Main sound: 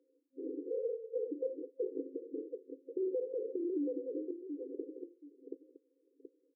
laughter